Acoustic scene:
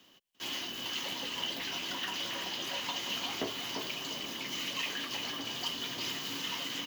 kitchen